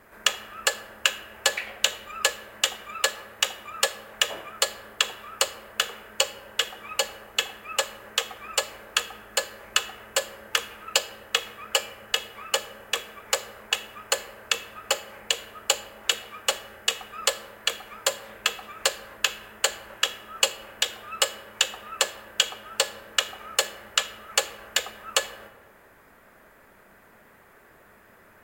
Käkikello, kello, tikitys / Old cuckoo clock in a room, ticking, squeaks
Vanha käkikello, kello käy, tikittää huoneessa, kellon vinkuvää käyntiä, vinkaisuja.
Paikka/Place: Suomi / Finland / Nummela
Aika/Date: 01.01.1992